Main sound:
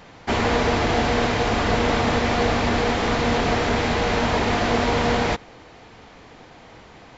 fan